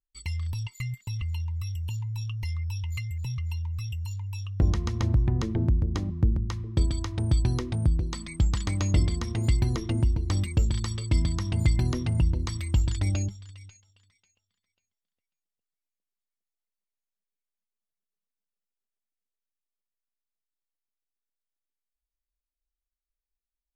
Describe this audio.
Exp MentalShort
Created using Garageband. Mixed up with various instruments.
Short, Experimental, Ambient